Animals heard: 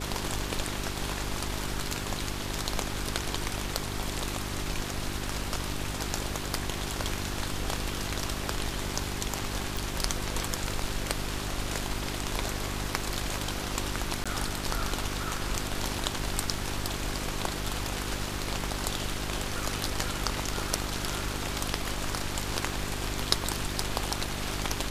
American Crow